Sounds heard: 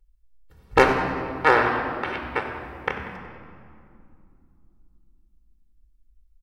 fart